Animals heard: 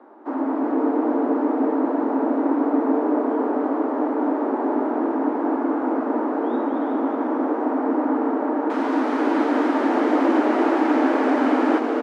Eastern Towhee